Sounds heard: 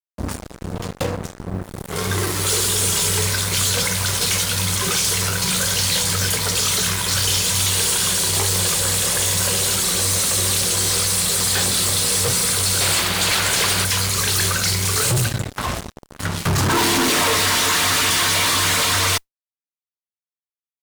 footsteps, running water, toilet flushing